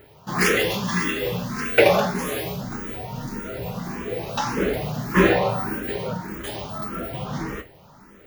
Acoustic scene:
cafe